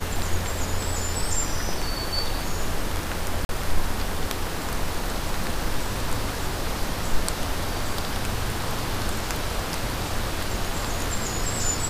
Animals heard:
Black-throated Green Warbler, Blackburnian Warbler